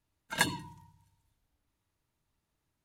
Plastic sewage tube hit 17
Plastic sewage tube hit
hit, Plastic, sewage, tube